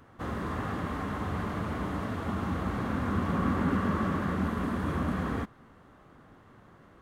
Roadside Parking Lot 2
Cars can be heard driving by, along with a faint humming with from some machinery and a small amount of wind. Recorded with the microphone of a Nikon Coolpix camera.
vehicle, cars, drive, noise, background, truck, city, apartment, roadside, field-recording, traffic, car, ambiance, passing, street, lot, vehicles, driving